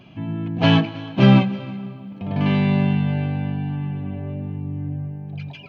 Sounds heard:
guitar, plucked string instrument, musical instrument, music